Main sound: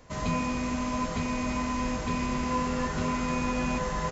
slide rail